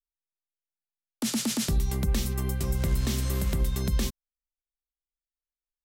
Goal in Space
GOAL!! Well, that just happened. As I got inspired by the video-game "Rocket League" there was one map called "ARCtagon" that had some great jingles when a team scored. From this perspective I tried to create a similar track with some variations, and yes you can still use it for that wonderful Goal-moment. Go ahead and try it :)
Made using FL Studio and various reFX Nexus synths
130-bpm, arctagon, beat, drum, drums, goal, groovy, league, rocket, space, victory